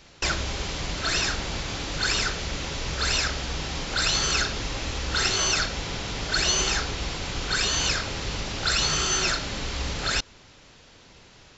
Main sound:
slide rail